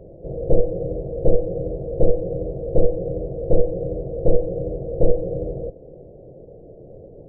STM3 thumper 3
Same as thumper_1 except more very deep but faint bass. The mids hit a little harder.
beat, under-water